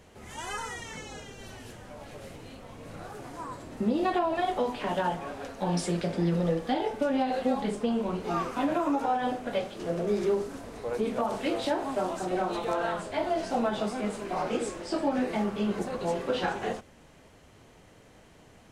20100804.ferry.interior
ambiance in ferry, with people talking and PA system. Olympus LS10 recorder